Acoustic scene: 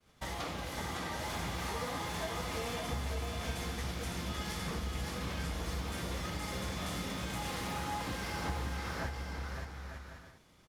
cafe